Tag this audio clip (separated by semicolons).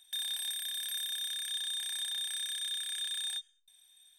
bell; ringing; ringing-bell